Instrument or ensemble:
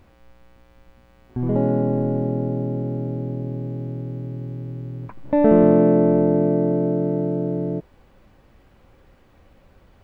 electric guitar